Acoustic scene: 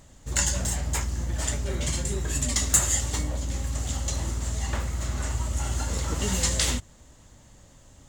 restaurant